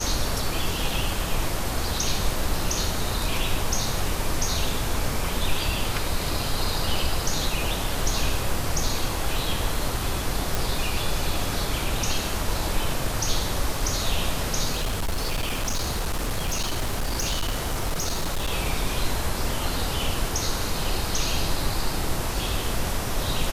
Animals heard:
Least Flycatcher, Ovenbird, Pine Warbler, Red-eyed Vireo